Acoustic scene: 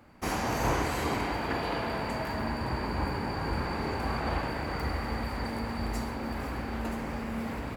subway station